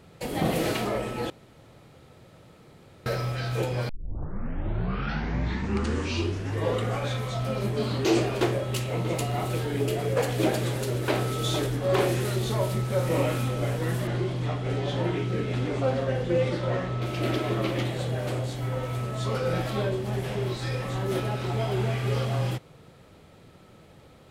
Fast Food restaurant3
Inside a American fast-food restaurant from seating area.
people, walla, atmosphere, white-noise, field-recording